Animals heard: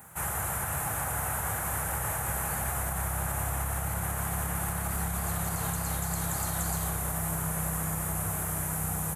Ovenbird